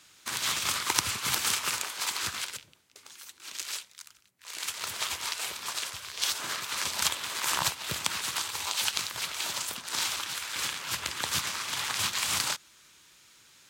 Paper handling, crumpling, friction sfx
Recorded on t.bone EM-700 stereo pair microphones into Zoom H4n Pro Black.